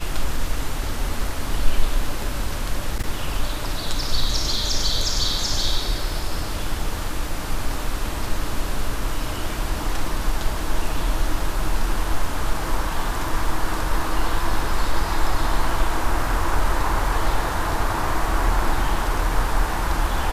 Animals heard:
Ovenbird, Pine Warbler, Red-eyed Vireo